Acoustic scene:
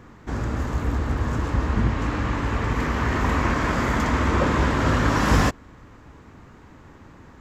street